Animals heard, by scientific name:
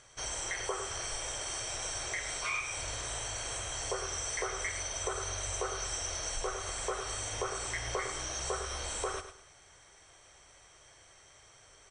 Boana albomarginata, Boana faber, Dendropsophus elegans